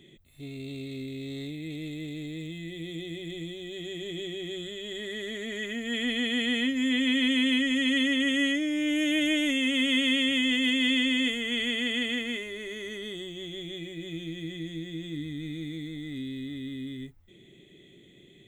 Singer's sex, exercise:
male, scales